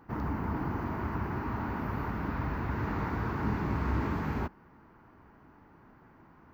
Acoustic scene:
street